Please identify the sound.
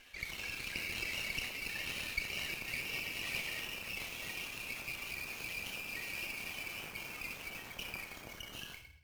perc-rain-shacker-long
Long rain-shaker sounds, recorded at audio technica 2035. The sound was little bit postprocessed.
perc, percs, shacker